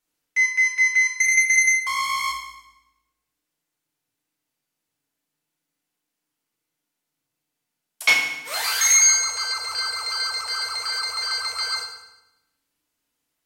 Attempt to recreate from scratch several sounds of the Dragon Ball scouter (rastreador).
00.00- Pressing scouter Button (They also appear throughout the entire audio)
00.02- Scouter starting up
00.08- Setting the Scouter before scaning someone
00.13- First Scan
00.30- Second Scan
00.39- Third Scan
00.52- Scouter locating the origing of a Power source
00.58- The Scouter notify the user about an approaching power that it has just detected
01.01- Fourth scan + overdrive because of too much power level + it explodes